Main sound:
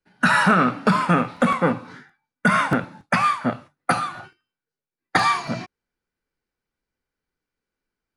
cough